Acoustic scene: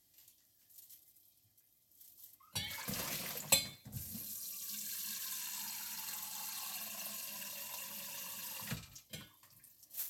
kitchen